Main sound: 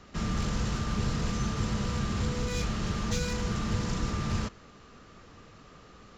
slide rail